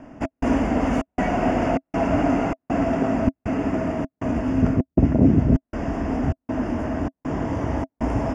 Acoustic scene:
street